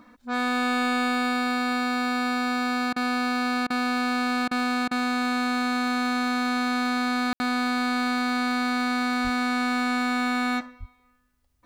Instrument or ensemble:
accordion